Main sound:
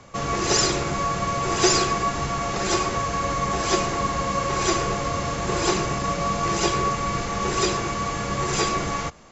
slide rail